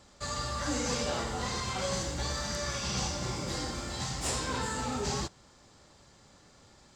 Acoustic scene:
restaurant